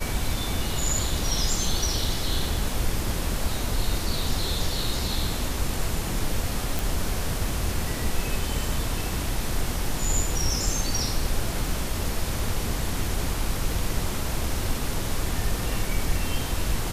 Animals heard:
Brown Creeper, Hermit Thrush, Ovenbird